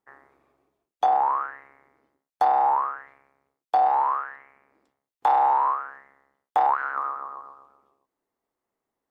Bounce - Boing - Jump - Hit - Cartoon - Comedy - Jews - Jaw - Harp
5 normal bounces and 2 wobbly bounces in 1 sample!
I'd love to hear if you can use it!
Recorded with a Rode NTG3.
Jews, Bounce, Boing, Jaw, Variations, Hit, Comedy, Harp, Jump, Cartoon